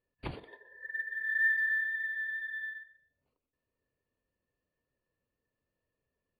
A Blue Yeti microphone fed back through a laptop speaker. Microphone held real close to invoke feedback. Sample 1 of 3, medium pitch shifted down. Note that this sample has a thump at the beginning to make it sound like the microphone was dropped.